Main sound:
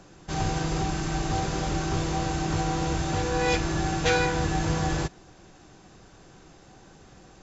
slide rail